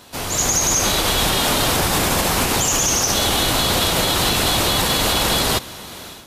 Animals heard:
Black-capped Chickadee